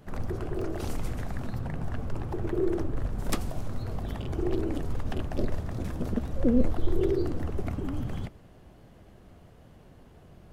B18h13m32s08apr2008 MonoNormalizeCut
During my stay in Mexico City, my neighbour had the habit to feed the pigeons living on our buildings roof. One day i took the opportunity to record this spectacle. In the back you hear the ambient of Mexico-City, the Mic (Sennheiser ME66) was quite close to the birds, so watch out, sometimes they hit the Microphone with the wings and beaks. Recorded with Fostex FR2-LE
ambient, birds, coo, cooing, feeding, mexico, mono, pigeon